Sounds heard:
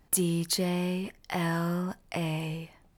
female speech and woman speaking, speech, human voice